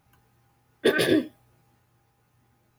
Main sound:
throat clearing